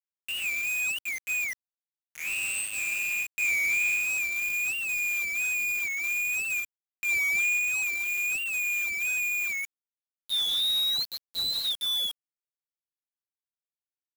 Third Bird Synth 02
Alien birds warbling.
fauna, birdsong, tweeting, tweet, chirping, synth, synthetic, birds, model, throat, resonant, unnatural, bird, chirp, howl